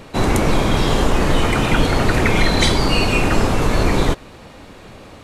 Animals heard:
Iiwi, Omao